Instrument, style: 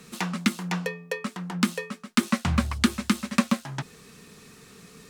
drum kit, funk